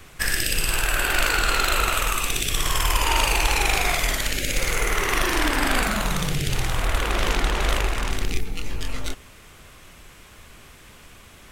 Accelerating and Decelerating Panning Pulse C3add9b5 Arppeggio
Notes as an arpeggio derived from the chord Cadd9b5 fed through a Glass Viper Synth at 120 bpm using a panning notch filter on a soundfile that has been reversed cross faded into the original soundfile stretched to its maximum.
Featured at about 6 minutes 15 on this experimental track.
sample, sound-design, oscillation, sfx, effect, sounddesign, electric, Synth, fx, future, sound, motor